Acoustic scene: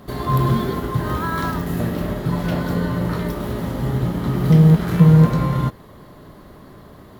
cafe